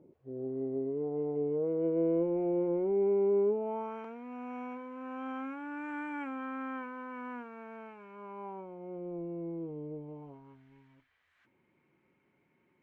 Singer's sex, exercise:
male, scales